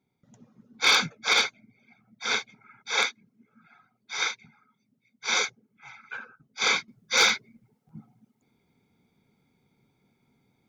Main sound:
sniff